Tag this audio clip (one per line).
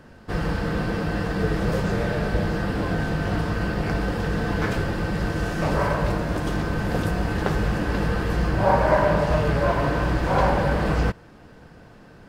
ambience
street